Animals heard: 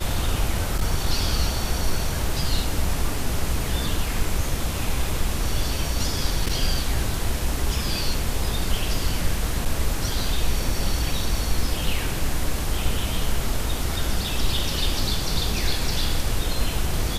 Blue Jay, Dark-eyed Junco, Ovenbird, Red-eyed Vireo